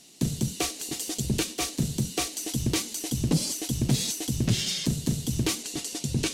another jungle drum beat....twisted chopped bounced cut